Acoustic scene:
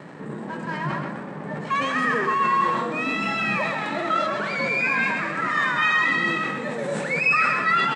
park